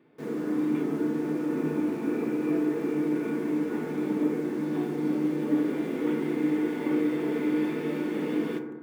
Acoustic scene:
subway